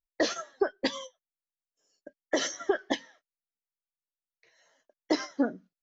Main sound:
cough